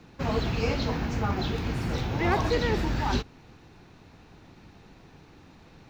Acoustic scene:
park